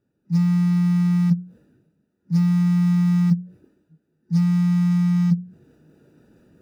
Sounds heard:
telephone, alarm